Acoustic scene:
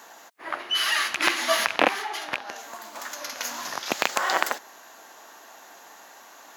crowded indoor